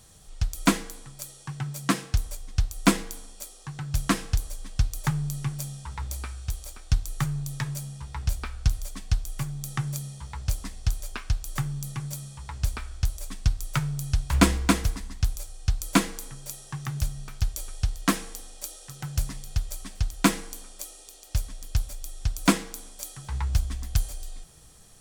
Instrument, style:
drum kit, afrocuban